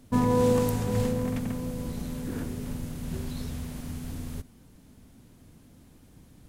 Guitar Nylon Open - B4
Nylon string guitar, plucked open string.
nylon-string, pluck, plucked, stereo